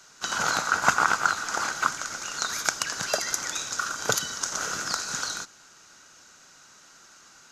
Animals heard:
Apapane, Iiwi